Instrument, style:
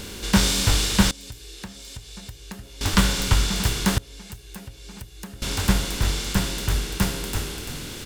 drum kit, rock